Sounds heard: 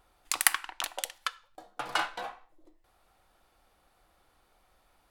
crushing